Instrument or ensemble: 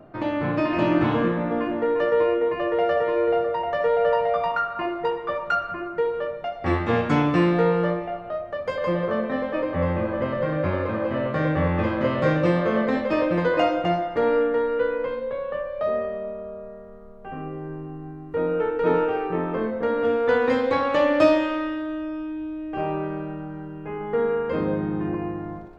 solo piano